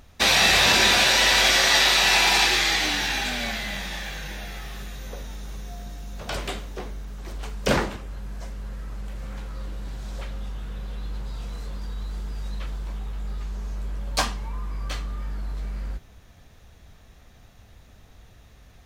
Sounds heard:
vacuum cleaner, window open close